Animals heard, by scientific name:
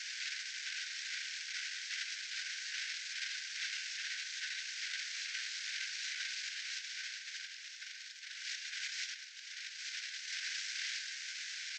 Yoyetta robertsonae